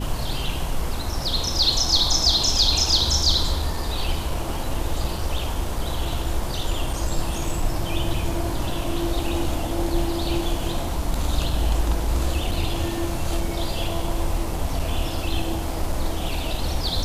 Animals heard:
Blackburnian Warbler, Ovenbird, Red-eyed Vireo